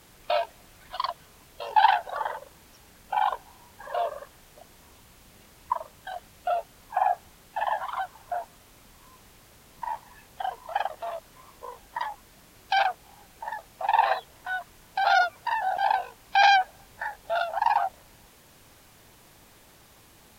Grullas :: Cranes
El paso de bandadas de grullas en el río Tiétar al comienzo del invierno, cerca de Buenaventura.
The pass of flocks of cranes on the Tietar River early winter, near Buenaventura.
Grabado/recorded 15/12/2014
animales, animals, aves, birds, Buenaventura, common-crane, grulla-comun, naturaleza, nature